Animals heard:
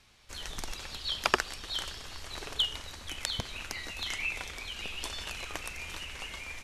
Hawaii Amakihi, Red-billed Leiothrix